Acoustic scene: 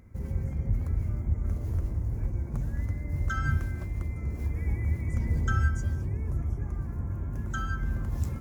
car